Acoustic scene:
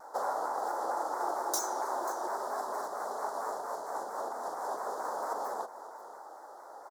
subway station